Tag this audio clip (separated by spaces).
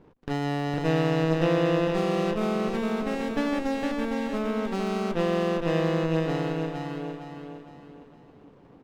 Dminor good-sounds neumann-U87 sax scale tenor